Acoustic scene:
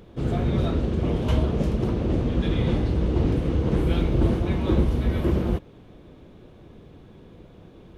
subway